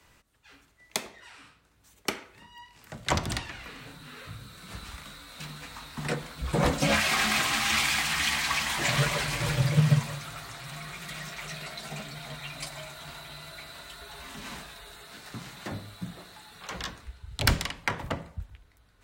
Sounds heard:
door open close, light switch, toilet flushing